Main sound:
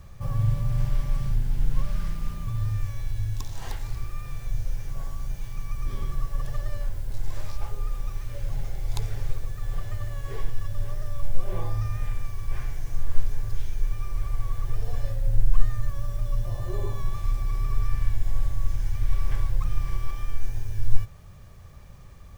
mosquito